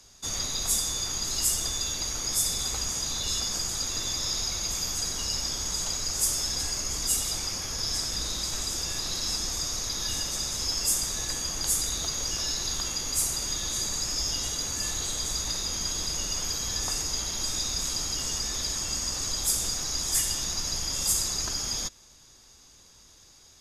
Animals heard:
Little Tinamou